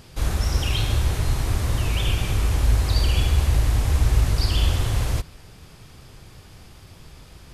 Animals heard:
Red-eyed Vireo